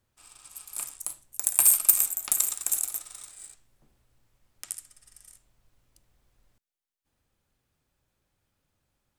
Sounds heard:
coin (dropping), domestic sounds and home sounds